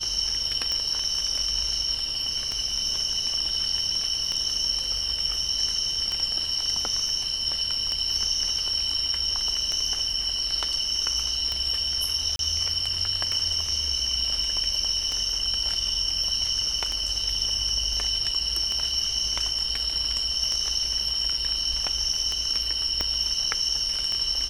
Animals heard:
White-eared Ground-Sparrow